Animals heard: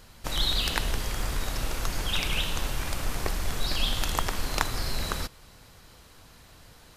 Black-throated Blue Warbler, Red-eyed Vireo